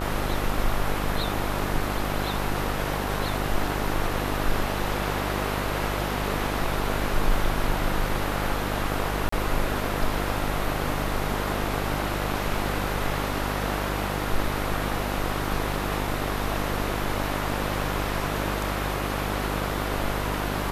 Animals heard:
Gray-crowned Rosy-Finch